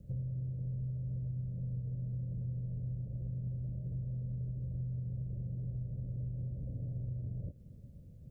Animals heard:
American Robin, Northern Cardinal, Swamp Sparrow